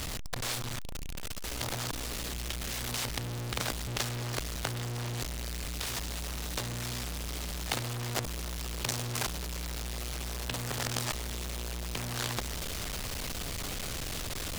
Shorted out leads of a 12volt transformer. SM58 to Mackie to Extigy sound card